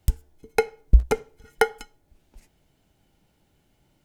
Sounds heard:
dishes and pots and pans, domestic sounds and home sounds